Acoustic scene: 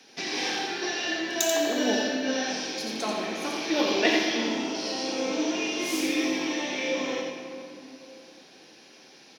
restaurant